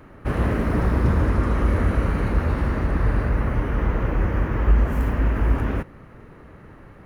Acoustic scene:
residential area